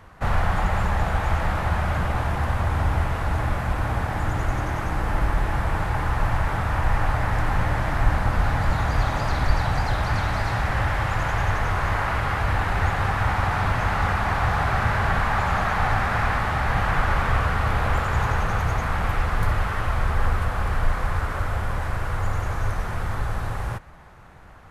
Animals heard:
Ovenbird